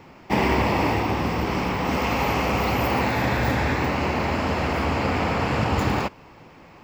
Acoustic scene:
street